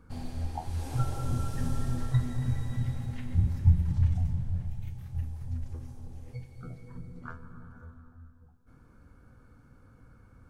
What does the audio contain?
Water synthetic glacial cave
Standing inside of a cave made completely of ice, the cold drips glisten as they hit the glacial stalagmites.
Synthesized in Max/msp and mastered in Logic 7 pro
cave, competition, glacial, processed, synthesized, synthetic, water